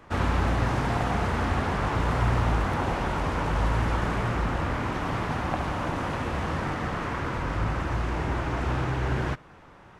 A large truck drives by in the city